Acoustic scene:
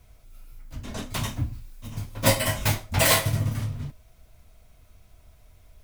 kitchen